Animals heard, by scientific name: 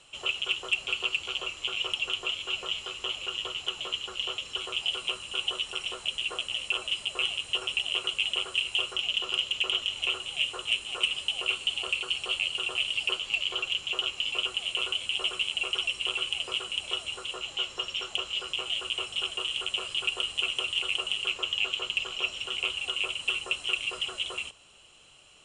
Boana faber, Physalaemus cuvieri, Sphaenorhynchus surdus